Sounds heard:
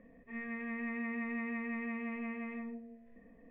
bowed string instrument, musical instrument, music